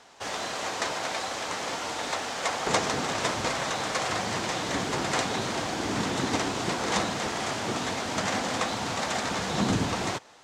SE ATMO window rain drops distant city
recording made from the window
mic: AKG Perception 150